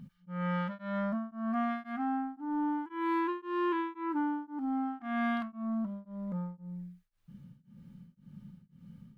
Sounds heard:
wind instrument and woodwind instrument, musical instrument, music